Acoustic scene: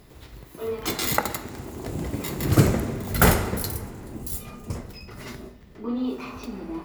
elevator